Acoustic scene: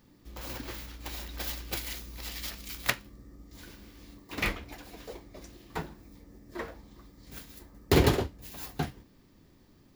kitchen